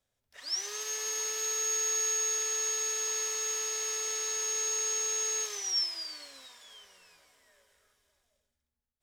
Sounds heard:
sawing, tools